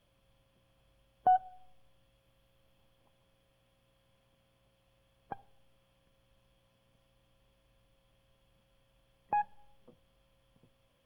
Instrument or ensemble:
electric guitar